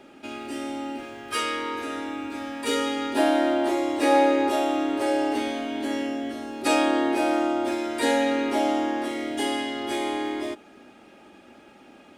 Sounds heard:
harp, musical instrument, music